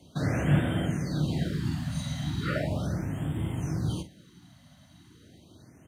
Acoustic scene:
street